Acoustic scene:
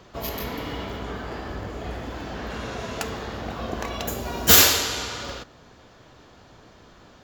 crowded indoor